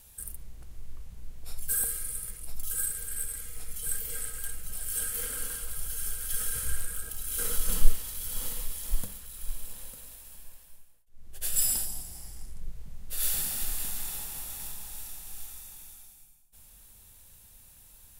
Miked at 3-4" distance.
Salt poured into metal and glass receptacles.
pour, salt, sand, shake, shaker